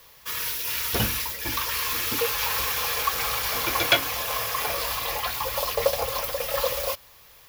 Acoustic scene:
kitchen